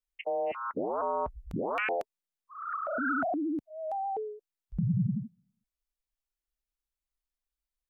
Droid Communications
Synthesised robot sounds using Andy Farnells (Designing Sound) Pure data patch for robotic sounds
Beeps, Communicate, Computer, Droid, Glitch, Machine, Robot, Speak, Speech